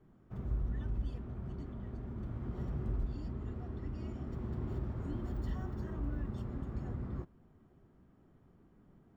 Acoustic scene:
car